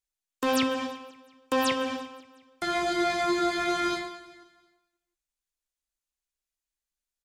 race countdown1
No need to mention me.
Simple race semaphore countdown.
This sound was made with Audacity Software, using a base sound and aplying some filters to it.
car, carreras, cars, coches, contador, countdown, counter, green, light, luces, luz, preparado, race, ready, red, roja, rojo, semaforo, semaphore, threetwoone, tresdosuno, verde